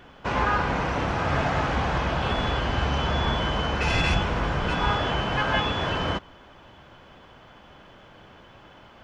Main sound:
truck